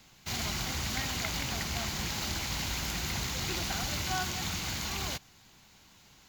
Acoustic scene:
park